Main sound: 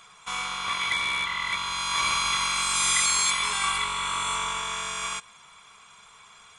beep or bleep